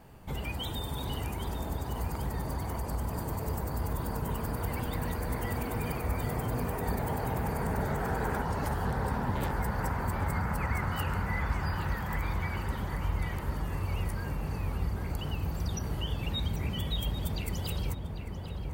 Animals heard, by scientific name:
Omocestus viridulus